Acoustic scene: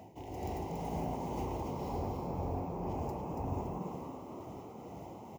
car